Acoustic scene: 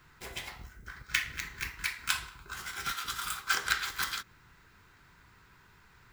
restroom